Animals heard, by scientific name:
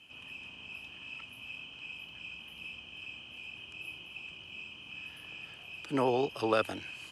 Oecanthus fultoni